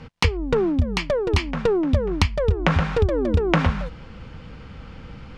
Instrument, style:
drum kit, soul